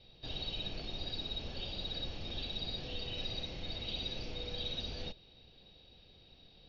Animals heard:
Amazonian Trogon, Gray-fronted Dove, Plumbeous Antbird